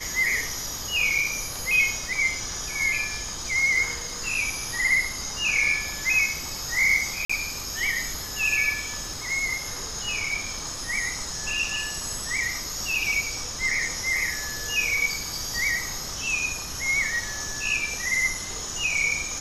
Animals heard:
Amazonian Motmot, Gray-fronted Dove, Hauxwell's Thrush